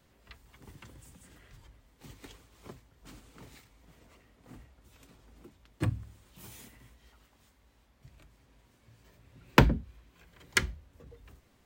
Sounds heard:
wardrobe drawer open close